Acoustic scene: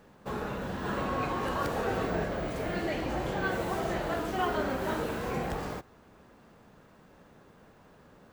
crowded indoor